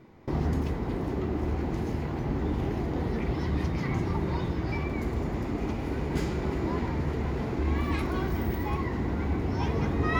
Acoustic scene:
residential area